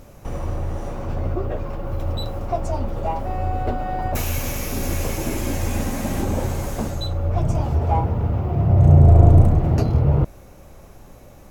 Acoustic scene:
bus